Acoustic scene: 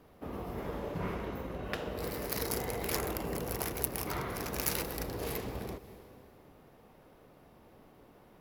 subway station